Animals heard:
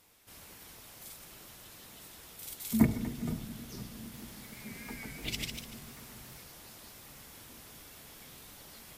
Common Bulbul, White-bellied Go-away-bird